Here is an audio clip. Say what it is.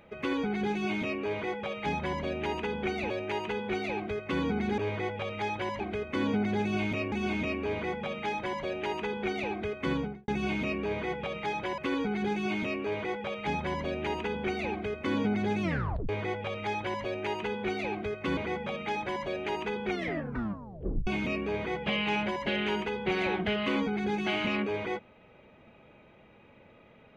Guitar and Piano Music
Free, Guitar, Loop, Music, Piano, Sound